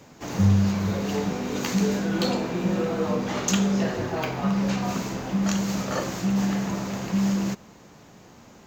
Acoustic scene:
restaurant